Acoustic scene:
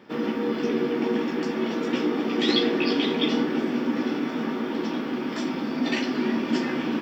park